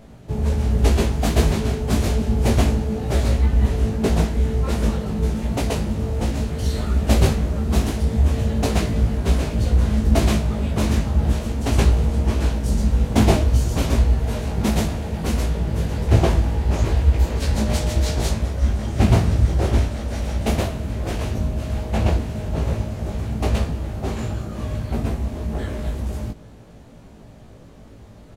Suburb Train Gödöllő
Suburb Train from Gödöllő, Inside, stereo